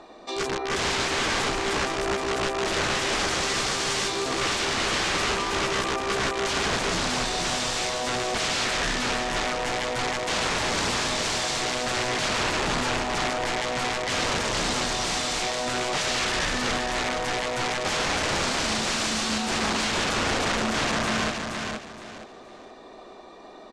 Piano Loop good for any back drop